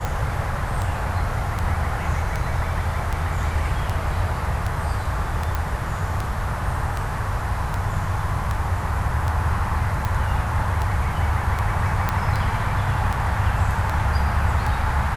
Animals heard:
Northern Cardinal